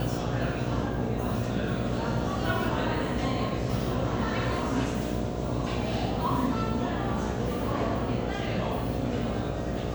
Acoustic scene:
crowded indoor